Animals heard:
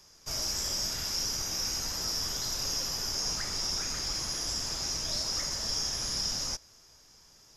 Russet-backed Oropendola, unidentified bird